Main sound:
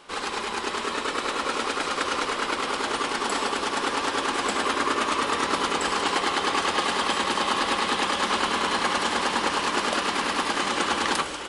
sewing machine